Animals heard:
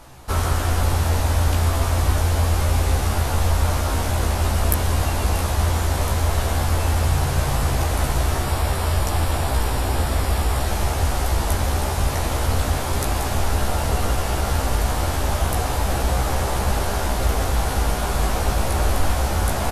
Canada Goose